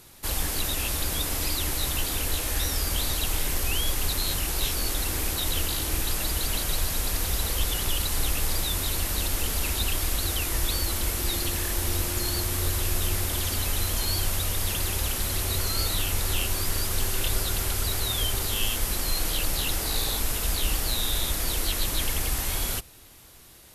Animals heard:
Erckel's Francolin, Eurasian Skylark